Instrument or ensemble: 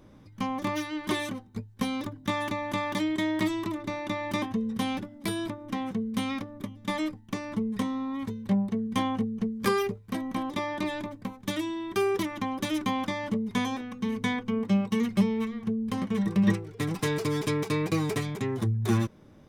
acoustic guitar